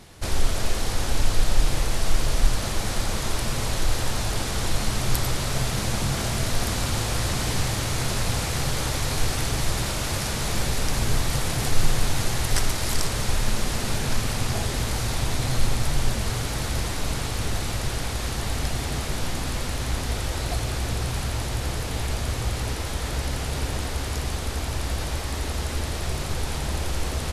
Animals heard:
Eastern Wood-Pewee